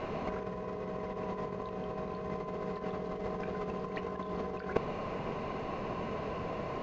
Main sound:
pump